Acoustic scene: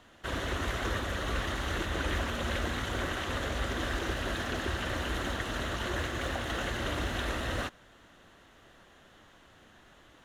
park